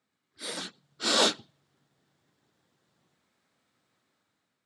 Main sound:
sniff